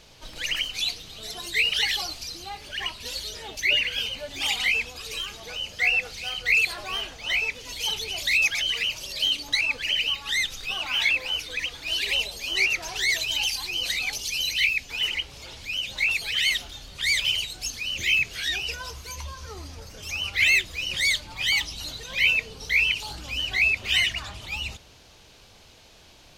porto birdmarket 23
Porto, Portugal, 19.July 2009, Torre dos Clerigos: Tropical birds in cages on a birdmarket. Some high pitched birds in foreground, other birds and human voices in the background.
athmosphere, birdmarket, birds, city, field-recording, morning, porto, smc2009, tropical